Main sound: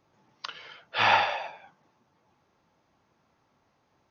sigh